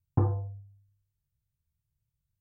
this is a pack of 92 acoustic percussion samples, made from various instruments sitting unused at my house, djembes, darabouka, maracas, composite pipe, pvc, cardboard and wooden scraps, they are all simply recorded with a cheap sm57 clone from t.bone using ardour, there is no special editing made except for som noise removal in audacity.